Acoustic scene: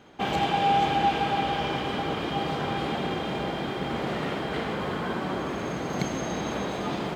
subway station